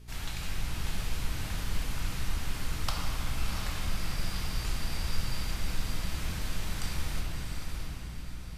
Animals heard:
Dark-eyed Junco, Swainson's Thrush